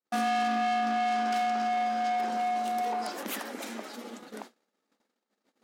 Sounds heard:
bell